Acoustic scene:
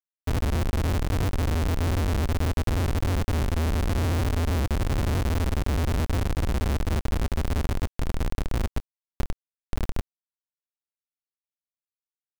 car